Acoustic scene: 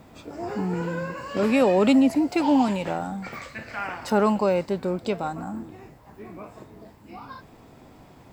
park